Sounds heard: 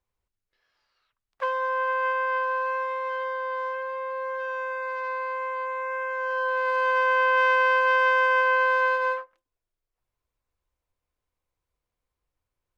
trumpet, brass instrument, musical instrument, music